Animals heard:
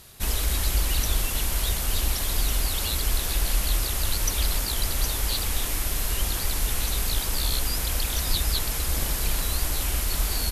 Eurasian Skylark